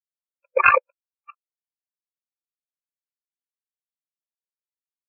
Wood Break
Made of pieces of dry tree.
crackle, crackling, broken